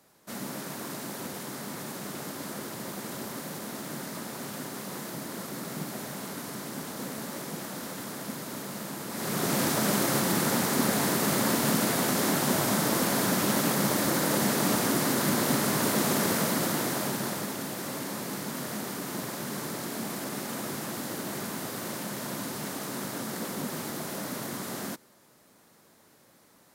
Heavy waterfall sound from Fairmount Park in Philadelphia. I recorded from several angles and then mixed them into one stereo recording, trying to bring out some of the odd sounds under the general white noise. Loops.
field-recording, water, waterfall, white-noise